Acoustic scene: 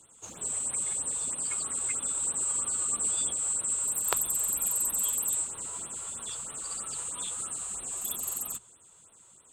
park